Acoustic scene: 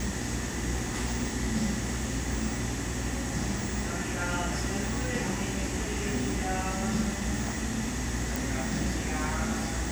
cafe